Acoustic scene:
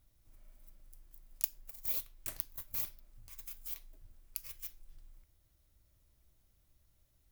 kitchen